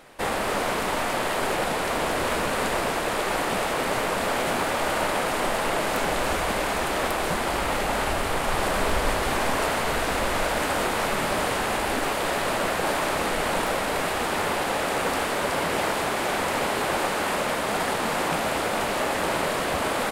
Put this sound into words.
SUBURB RIVER AMBIENCE 01
A river in a suburb closely recorded with a Tascam DR-40